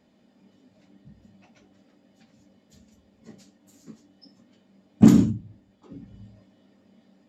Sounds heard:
door open close, footsteps